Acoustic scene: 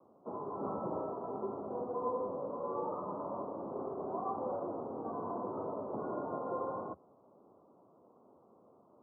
subway station